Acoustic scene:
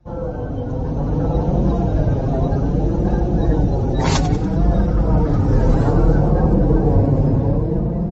car